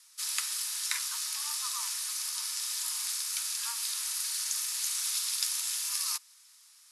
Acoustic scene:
restaurant